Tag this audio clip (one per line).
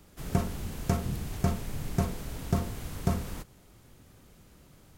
double-bowl-sink
dripping
drops
utility-sink
water